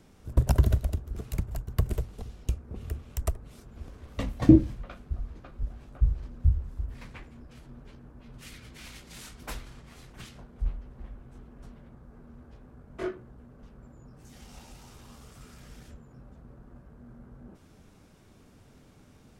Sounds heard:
footsteps, keyboard typing, running water